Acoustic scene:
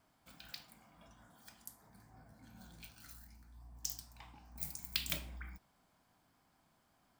restroom